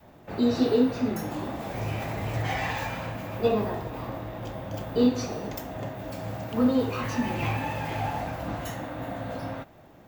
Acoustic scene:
elevator